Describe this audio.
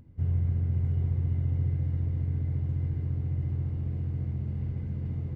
Inside diesel train cruise
Fieldrecording inside a dutch diesel train cruising.
Sounds of railway and diesel engine.
Diesel, Engine, field-recording, Railway, Train